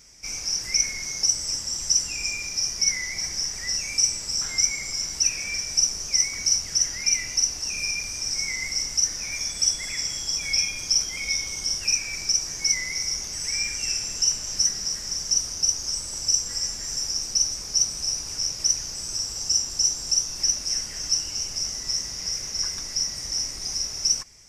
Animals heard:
Amazonian Grosbeak, Black-faced Antthrush, Buff-breasted Wren, Hauxwell's Thrush